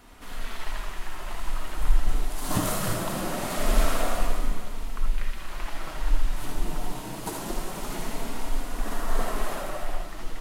Tropical beach waves on pebbled shore
Waves washing up onto the pebbled shore in St. Croix.
coast, shore, seaside, wave, coastal, waves, sea, water, surf, beach